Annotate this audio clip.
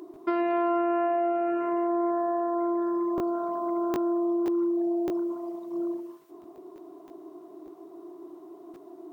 88 piano keys, long natural reverb: up to 13 seconds per note
THIS IS ME GIVING BACK
You guys saved my bacon back in the day. Recently I searched for free piano notes for a game I'm making, but the only ones I could find ended too quickly. I need long reverb! Luckily I have an old piano, so I made my own. So this is me giving back.
THIS IS AN OLD PIANO!!!
We had the piano tuned a year ago, but it is well over 60 years old, so be warned! These notes have character! If you want perfect tone, either edit them individually, generate something artificially, or buy a professional set. But if you want a piano with personality, this is for you. being an old piano, it only has 85 keys. So I created the highest 3 notes by speeding up previous notes, to make the modern standard 88 keys.
HOW THE NOTES WERE CREATED
The notes are created on an old (well over 50 years) Steinhoff upright piano. It only has 85 keys, so I faked the highest 3 keys by taking previous keys and changing their pitch.